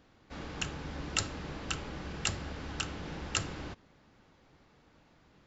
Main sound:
valve